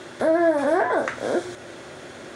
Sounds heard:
speech, human voice